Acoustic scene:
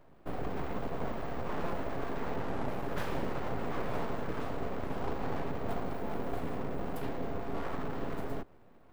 crowded indoor